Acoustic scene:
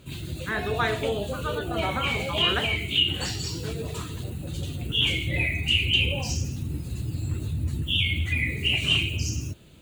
park